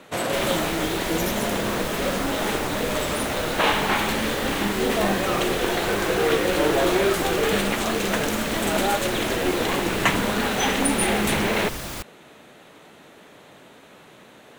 soeks medina marrakesh
This recording was made in Medina, Marrakesh in February 2014.
Binaural Microphone recording.
Soeks, motorcycle, people, traffic, Marrakesh, Medina, market